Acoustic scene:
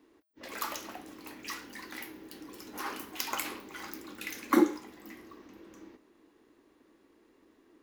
restroom